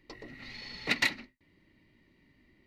cd tray, closing